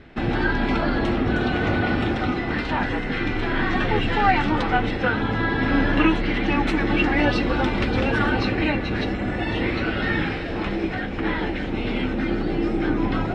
03.07.2010: about 13.20 in the PKS (Polish Bus Transport)bus that stopped in the traffic jam because of some car accident. It was between Leszno and Poznan (Lipno village).